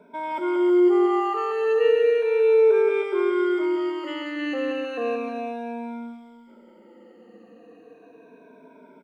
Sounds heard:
wind instrument and woodwind instrument, musical instrument, music